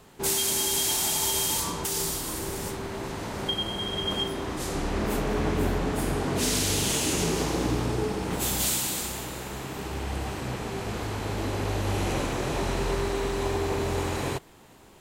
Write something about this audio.
This is a recording of the ambiance of Downtown Vancouver BC in Canada. Taken with my Sony stereo recorder. Enjoy.